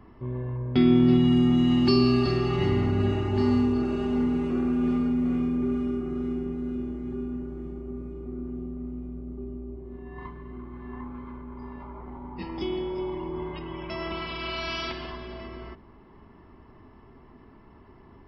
loop meditations no drums
same loop no drums
ambient, loop